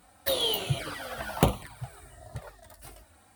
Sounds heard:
footsteps, vacuum cleaner